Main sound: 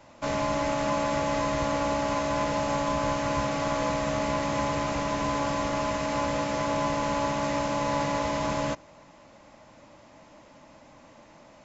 fan